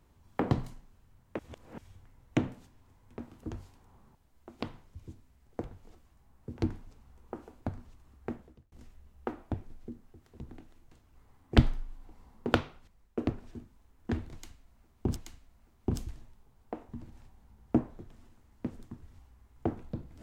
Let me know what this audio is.
The sound of boots on wood.
Wood, Boot, Footsteps